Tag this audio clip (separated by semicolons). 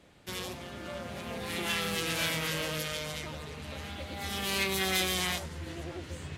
Atmosphere; Bikes; Drive; Engine; Field-Recording; Motorbikes; Noise; Outdoors; Race; Racing; Speed; Sport